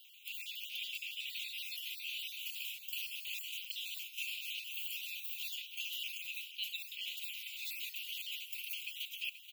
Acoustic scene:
crowded indoor